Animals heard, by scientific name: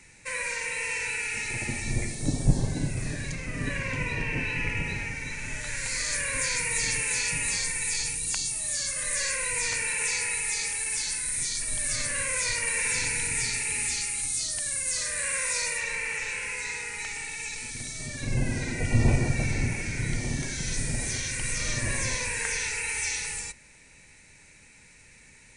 Adenomera diptyx, Physalaemus albonotatus